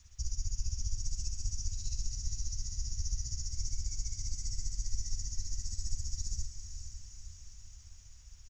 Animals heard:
Buff-breasted Wren, Mealy Parrot, Rufous-fronted Antthrush